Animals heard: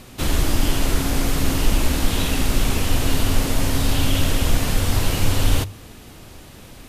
Red-eyed Vireo